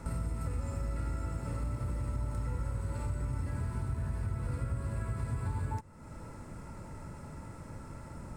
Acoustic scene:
car